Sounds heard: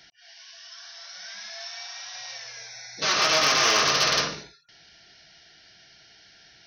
drill, power tool, tools